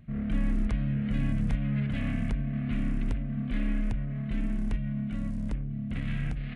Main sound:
guitar